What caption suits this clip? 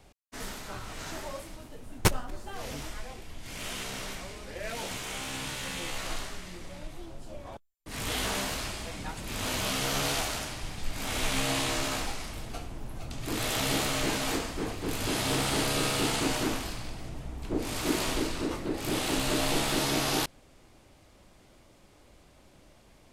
Recorded in Bangkok, Chiang Mai, KaPhangan, Thathon, Mae Salong ... with a microphone on minidisc
street, thailand, temples, machines